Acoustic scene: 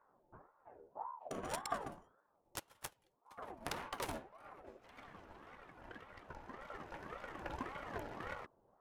kitchen